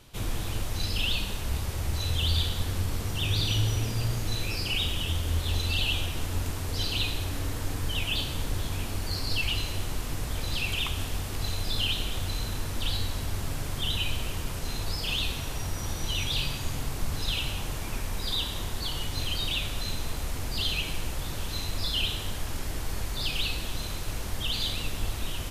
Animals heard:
American Robin, Black-throated Green Warbler, Red-eyed Vireo, Scarlet Tanager